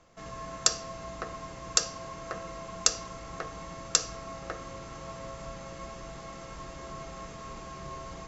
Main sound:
valve